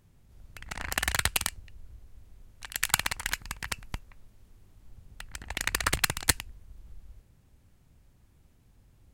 Rubik's cube: squashing and twisting pt.2
This is the recording of a Rubik's cube manipulation.
I recorded myself while squashing and twisting a Rubik's cube.
Typical plastic and metallic sounds.
Rubik, manipulation, Cube, squash, twist